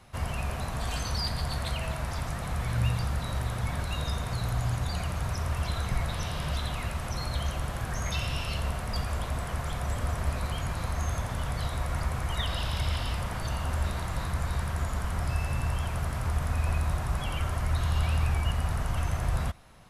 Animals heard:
American Robin, Gray Catbird, Red-winged Blackbird